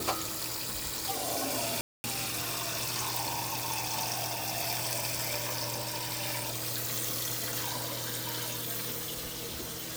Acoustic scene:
kitchen